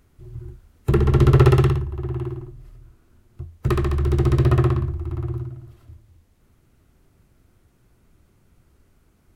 Metal straightedge (trembling - vibrating)
Trembling / vibrating sound of a metal straightedge. Recorded with a Zoom H1.
Ruler, ZoomH1, Straightedge, Metal, Vibrating, Trembling